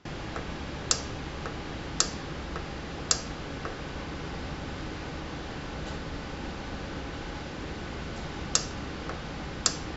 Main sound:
valve